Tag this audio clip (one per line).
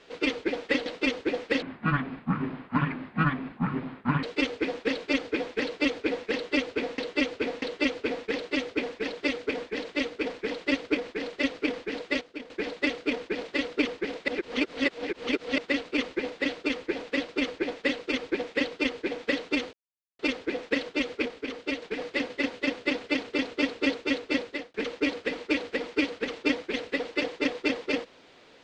cinematic
evil
foley
granular
space
synthesis
synthetic